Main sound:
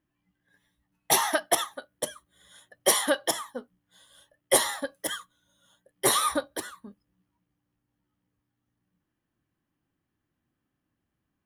cough